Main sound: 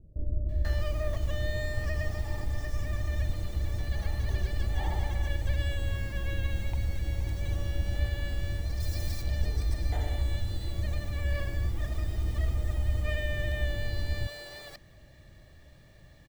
mosquito